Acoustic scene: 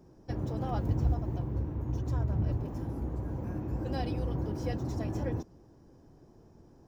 car